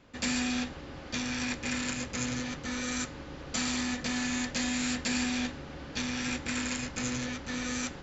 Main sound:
slide rail